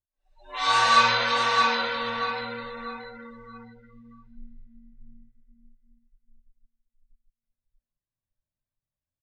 Cymbal recorded with Rode NT 5 Mics in the Studio. Editing with REAPER.
groove, crash, mini, beat, bowed, drum, one-shot, splash, drums, bell, meinl, zildjian, percussion, ride, sound, sample, special, sabian, hit, cymbal, paiste, china, cymbals, metal